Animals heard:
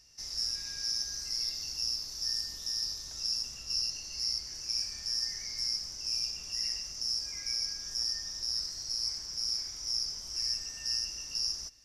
Buff-breasted Wren, Collared Trogon, Gray Antbird, Hauxwell's Thrush